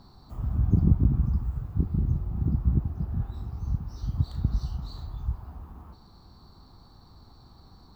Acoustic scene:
residential area